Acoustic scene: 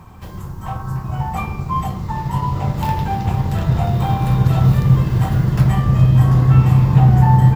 elevator